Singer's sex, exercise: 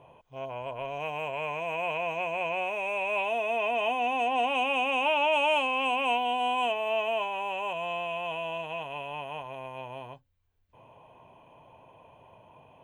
male, scales